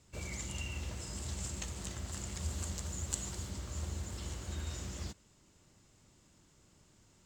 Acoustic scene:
park